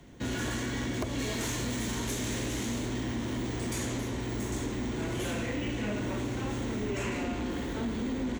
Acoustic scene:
cafe